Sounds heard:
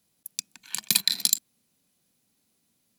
coin (dropping), domestic sounds and home sounds